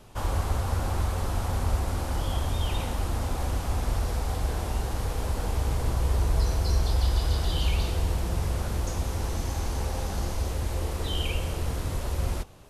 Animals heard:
Northern Waterthrush, Veery, Yellow-throated Vireo